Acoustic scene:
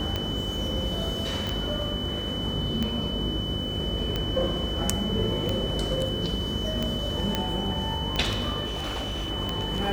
crowded indoor